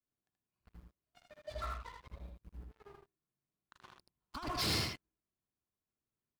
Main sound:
sneeze